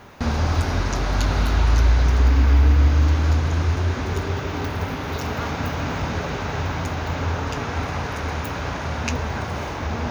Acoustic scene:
street